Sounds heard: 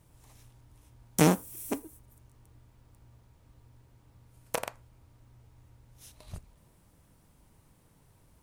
fart